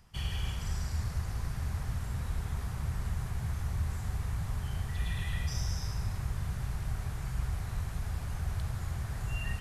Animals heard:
Wood Thrush